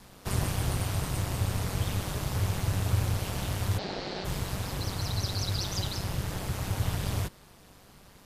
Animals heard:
Veery